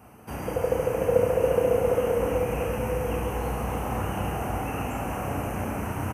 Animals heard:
Black-throated Green Warbler, Eastern Wood pewee, Pileated Woodpecker, Scarlet Tanager